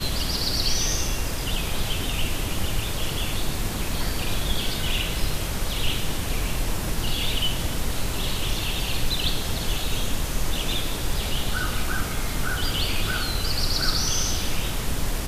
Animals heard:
American Crow, Black-and-white Warbler, Black-throated Blue Warbler, Eastern Wood pewee, Red-eyed Vireo, Wood Thrush